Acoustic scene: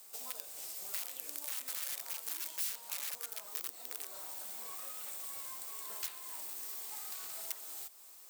restaurant